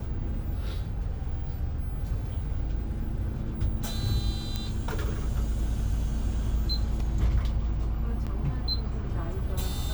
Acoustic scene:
bus